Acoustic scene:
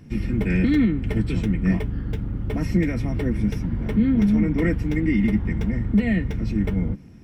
car